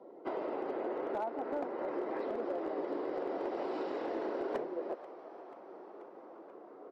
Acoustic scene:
residential area